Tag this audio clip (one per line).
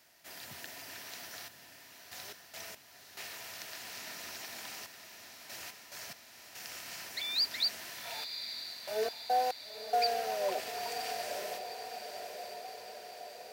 roaring
field-recording
male
sex
mammal
ungulates
donana
rut
red-deer
nature